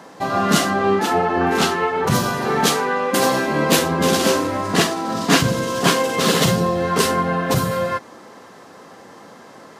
August 10th 2014, Santa Marta de Portuzelo (Meadela), Portugal